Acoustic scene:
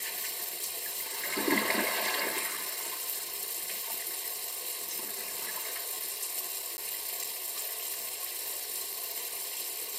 restroom